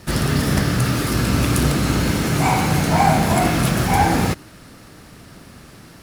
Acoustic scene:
residential area